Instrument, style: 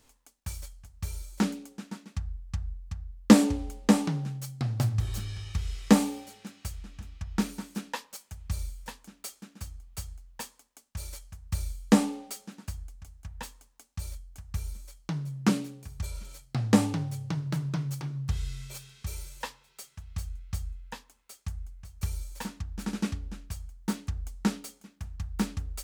drum kit, funk